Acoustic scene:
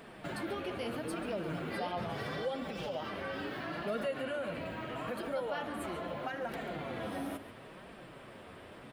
crowded indoor